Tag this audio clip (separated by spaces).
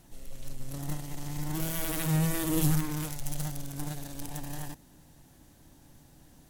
Bee Bumble-bee insect